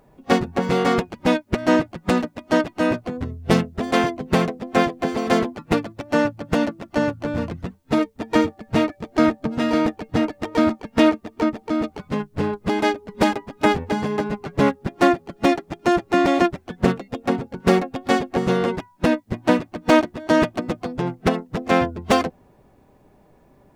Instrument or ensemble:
acoustic guitar